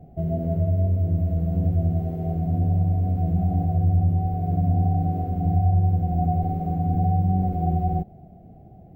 Pad amb 2
Noisecore, new, Darkwave, Listening, NoiseBient, Psychedelic, Dark, Easy, Noise, Experimental, Ambient